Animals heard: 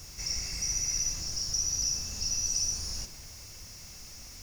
Plumbeous Antbird